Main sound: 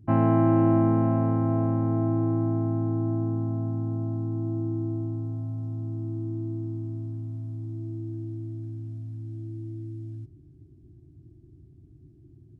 guitar